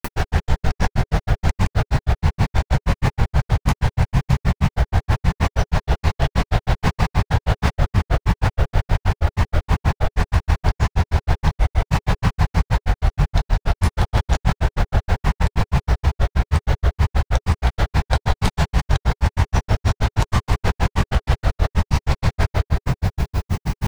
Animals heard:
Black-capped Chickadee, unidentified bird